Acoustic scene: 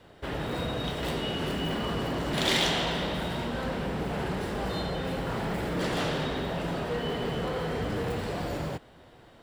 subway station